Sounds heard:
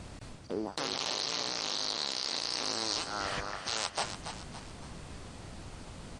fart